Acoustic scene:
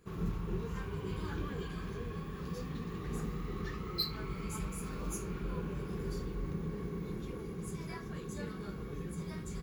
subway